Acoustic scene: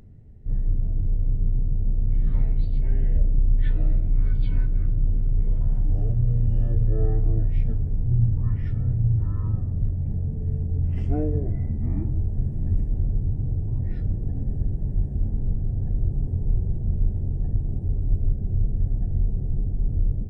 car